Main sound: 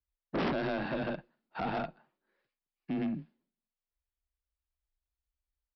laughter